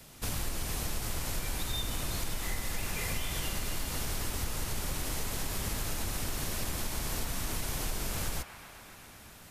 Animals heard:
Hermit Thrush, Swainson's Thrush